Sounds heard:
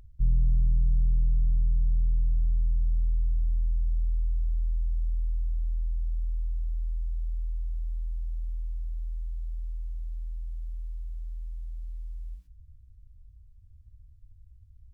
piano, keyboard (musical), musical instrument, music